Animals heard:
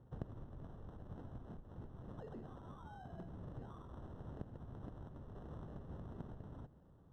Black-throated Green Warbler, Eastern Wood pewee, Red-winged Blackbird